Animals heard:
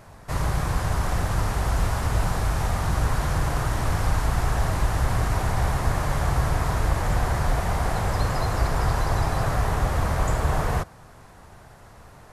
American Goldfinch, Northern Cardinal